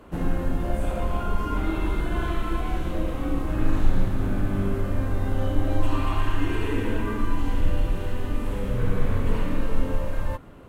minsk klavierimtheater
I am sitting in the lobby of national theater for music in Minsk, Belarus. During preparations for our show I take a rest. sombody is practicing the piano and some women are preparing a buffet a floor underneath.
binaural-recording, natural, piano, space, theater